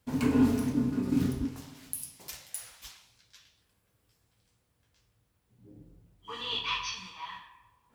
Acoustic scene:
elevator